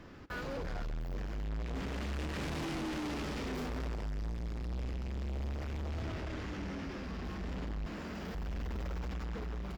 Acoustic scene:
street